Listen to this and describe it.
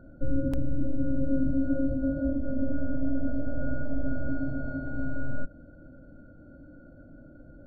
musicalwinds new
spacial resonant winds ambient sound effect on a barren icy planet
ambient, effect, resonant, sound, spacial, winds